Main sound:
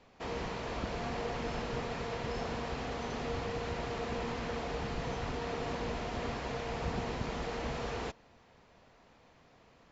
fan